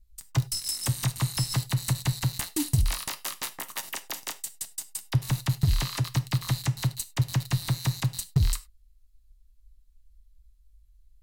Glitch Drums 003
Drums, Glitch, Loop, Sample